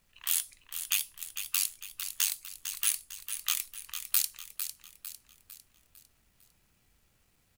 Ratchet Wrench Fast Multiple
A socket wrench ratcheted at a fast speed. 2 more variations of this sound can be found in the same pack "Tools". Those are at an average and slow speed.
changing, crank, cranking, mechanic, ratcheting, repair, tire, tool, worker, working